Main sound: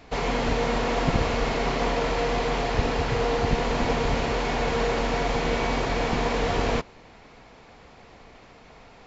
fan